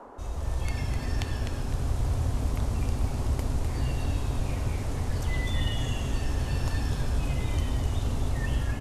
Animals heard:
Blue Jay, Wood Thrush